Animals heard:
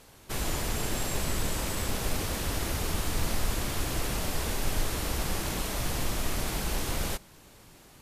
Golden-crowned Kinglet